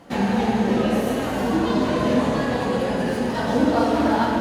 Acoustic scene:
crowded indoor